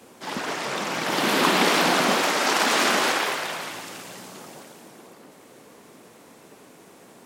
water baltic sea waves heavy frequent close perspective mono
This sound effect was recorded with high quality sound equipment and comes from a sound library called Baltic Sea which is pack of 56 high quality audio files with a total length of 153 minutes. In this library you'll find various ambients recorded on the shores of the Baltic Sea.
baltic, atmosphere, waves, heavy, splashes, whoosh, sea, noise, watery, ambient, wave, atmo, location, swell, water, ambience, splash, soundscape